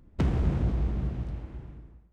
BOOM IMPACT 2
boom, dark, design, explosion, gamescore, impact